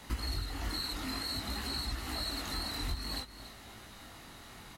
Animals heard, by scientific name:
Gryllus campestris